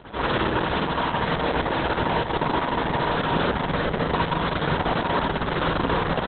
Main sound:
fan